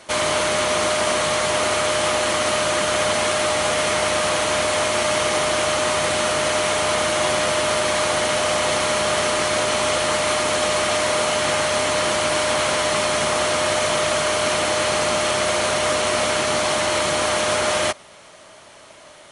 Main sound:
vacuum cleaner